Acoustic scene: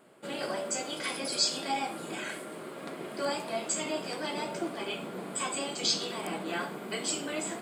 subway